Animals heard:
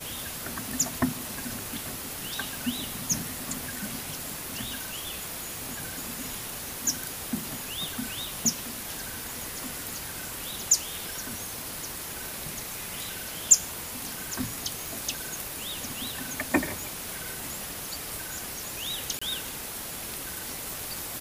Red-backed Scrub-Robin